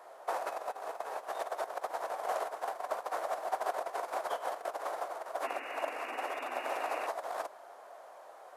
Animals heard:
Tufted Titmouse, unidentified bird